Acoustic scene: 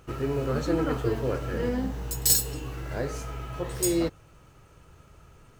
restaurant